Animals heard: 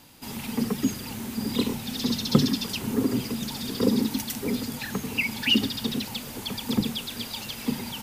Common Bulbul, Mariqua Sunbird